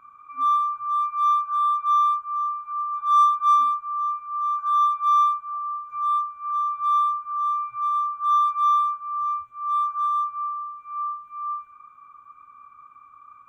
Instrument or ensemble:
wine glasses